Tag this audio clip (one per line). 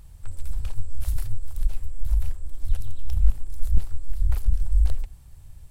grass
crunch
footstep
gravel
walking
footsteps